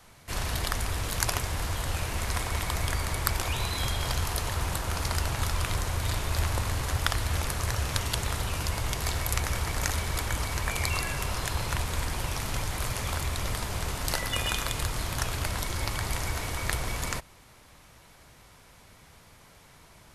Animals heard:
Northern Cardinal, Wood Thrush